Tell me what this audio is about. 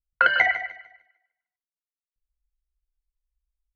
Retro Game Sounds SFX 45
Shoot, Sounds, effect, fx, gameaudio, gamesound, pickup, sfx, shooting, sound, sounddesign, soundeffect